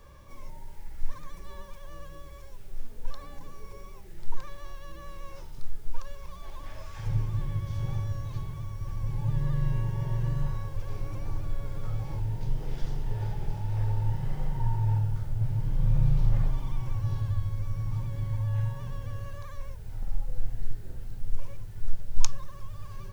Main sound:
mosquito